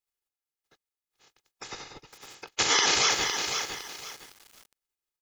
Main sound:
cough